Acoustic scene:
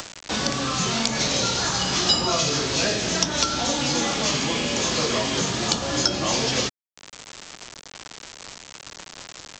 cafe